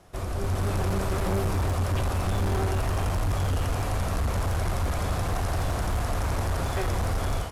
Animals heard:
Red-winged Blackbird